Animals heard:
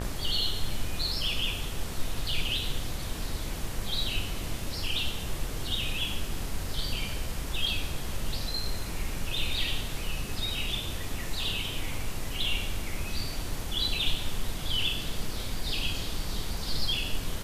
Ovenbird, Red-eyed Vireo